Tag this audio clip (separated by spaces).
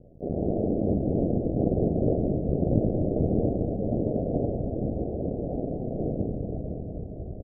aircraft aviation F16 fighter jet military plane